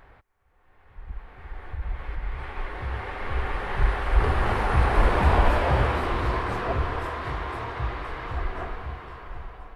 Tuning car bass techno A84
a car with loud music inside, the windows of the car are closed.
it's very short but intense.